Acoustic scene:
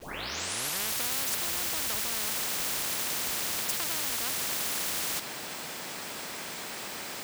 park